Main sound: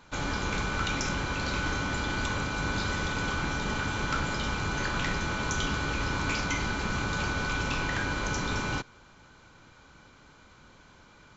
pump